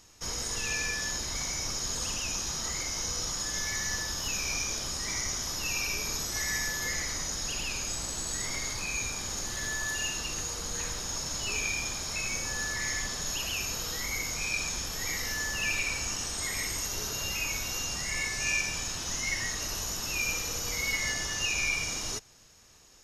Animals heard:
Amazonian Motmot, Gray-fronted Dove, Hauxwell's Thrush, unidentified bird